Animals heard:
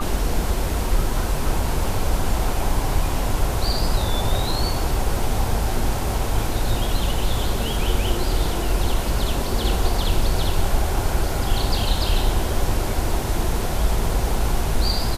Eastern Wood pewee, Mourning Warbler, Ovenbird, Purple Finch